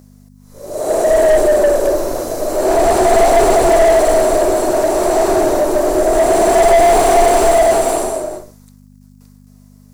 wind by human, blowing near the microphone (Behringer B1)